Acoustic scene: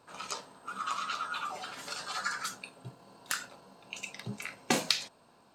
restroom